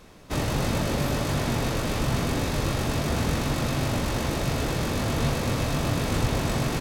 fan helsinki socispihavalko
One in a collection of fans, all in the same back yard. This one has a very interesting scrambling pattern. Among my other fan sounds you can find other individually pointed recordings of this group of fans. Field recording from Helsinki, Finland.
Check the Geotag!